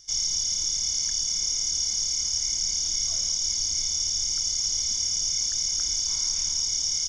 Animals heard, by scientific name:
Boana albopunctata, Physalaemus cuvieri